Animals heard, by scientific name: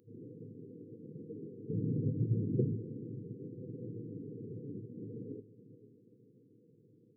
Yoyetta celis